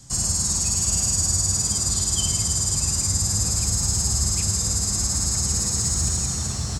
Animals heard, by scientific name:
Neotibicen linnei